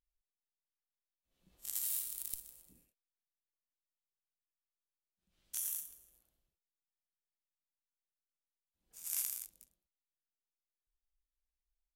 Extinguishing a candle.